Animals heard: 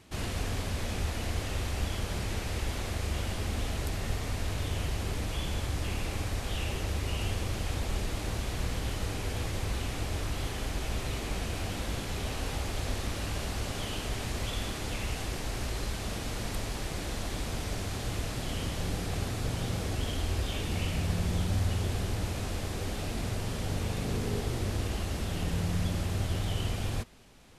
Scarlet Tanager